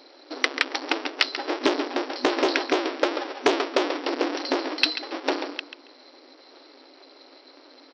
Trash drumming at Sark Roots Festival 2016 (pt9)
Trash drumming at Sark Roots Permaculture Festival 2016.
Recording of a set of interesting recycled objects mounted on scaffolding in the middle of the festival site. Recorded whilst festival was in full swing around the wildly improvising (mostly) amateur drummers on Saturday night
Recorded with a Tascam DR-40 portable recorder. Processing: EQ, C6 multi-band compression and L3 multi-band limiting.
Drumming, Festival, Roots, Sark, Trash